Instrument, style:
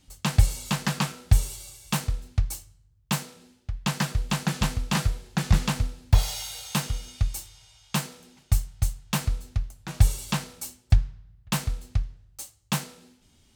drum kit, funk